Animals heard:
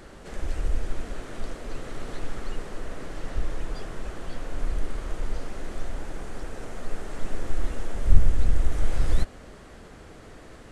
Hawaii Amakihi